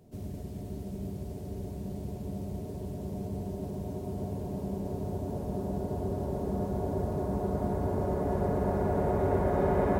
This acoustic thunder illustrates enemy attacks from the air, wave after wave of diving.
aircraft, attack, thunderbolt